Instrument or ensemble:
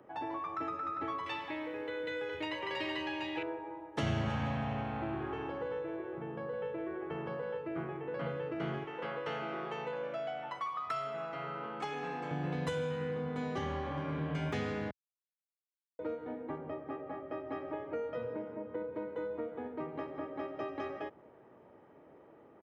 solo piano